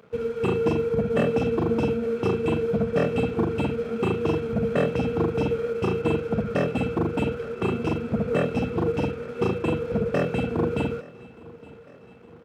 Grunting beat - baseline
Grunting baseline and electronic Black Noir percussion produced using Instruo Cš-L and dPo, passed through envelop of QMMG using Maths and Erbe-Verb. Enjoy!
atmospheric, baseline, beat, cs-l, erbe-verb, groovy, improvised, instruo, makenoise, morphagene, qmmg, quantized